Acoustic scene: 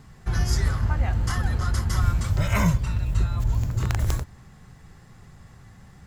car